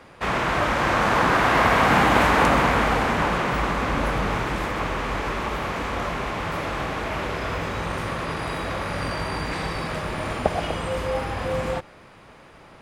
Leaving apartment + Bushwick Street + Subway
thisis the first half of my journey to work, including the sound of me leaving my apartment, walking to the subway, and waiting for the train.
apartment, brooklyn, bushwick, door, keys, lock, l-train, stairs, street, subway